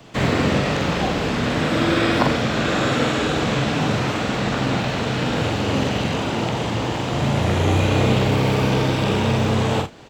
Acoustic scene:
street